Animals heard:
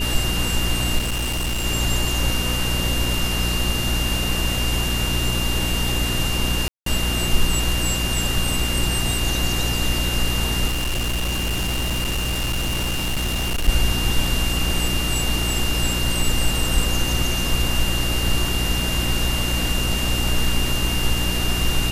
Golden-crowned Kinglet, Red-breasted Nuthatch